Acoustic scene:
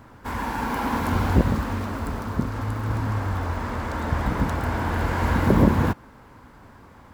street